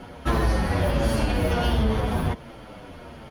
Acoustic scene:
crowded indoor